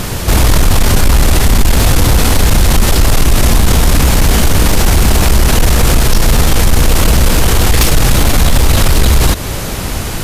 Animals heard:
Ovenbird